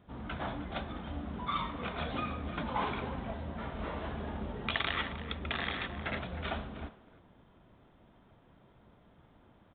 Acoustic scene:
restaurant